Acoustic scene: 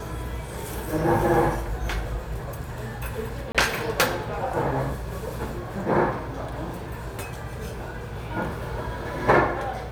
restaurant